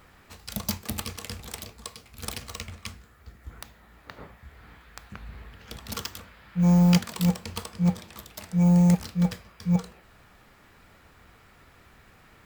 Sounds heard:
keyboard typing, phone ringing